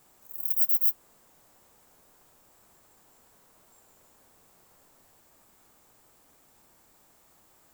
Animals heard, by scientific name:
Callicrania ramburii